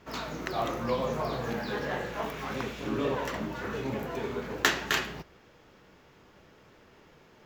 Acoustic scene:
crowded indoor